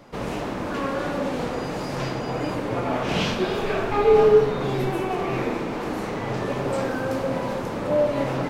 airport small waiting room light crowd kid Pasto Narino, Colombia1
airport small waiting room light crowd kid Pasto Narino, Colombia
small, light, waiting, room, airport, crowd